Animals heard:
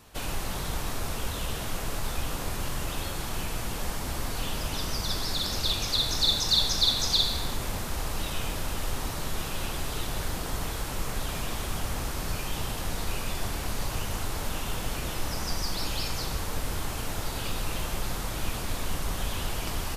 Chestnut-sided Warbler, Ovenbird, Red-eyed Vireo